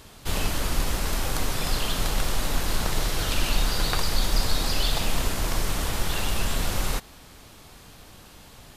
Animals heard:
Ovenbird, Red-eyed Vireo